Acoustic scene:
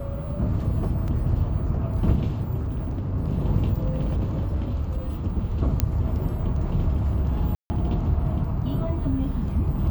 bus